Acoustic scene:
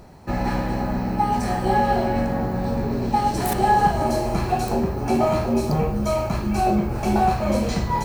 cafe